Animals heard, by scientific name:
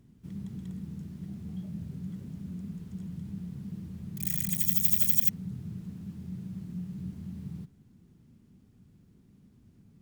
Parnassiana parnassica